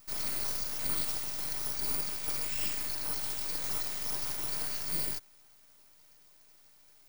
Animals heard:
Black-faced Antthrush, Buff-throated Woodcreeper, Dusky-throated Antshrike, Spot-winged Antshrike